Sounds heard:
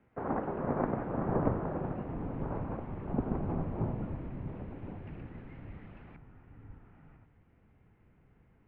thunder, thunderstorm